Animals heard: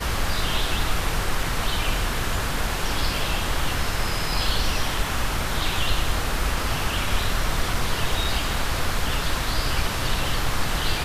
Black-throated Green Warbler, Red-eyed Vireo